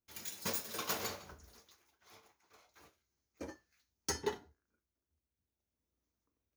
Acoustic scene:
kitchen